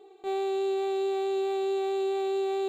aiaiaiaiaiaie 67 G3 Bcl
vocal formants pitched under Simplesong a macintosh software and using the princess voice
vocal, voice, formants, synthetic